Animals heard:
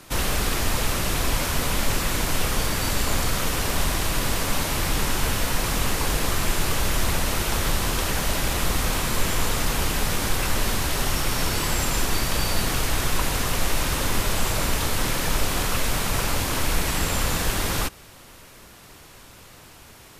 Black-throated Green Warbler, Cedar Waxwing